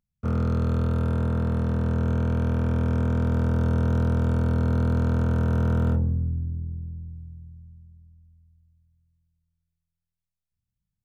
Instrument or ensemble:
contrabass